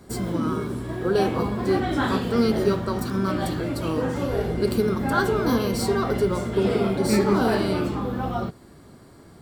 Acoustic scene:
cafe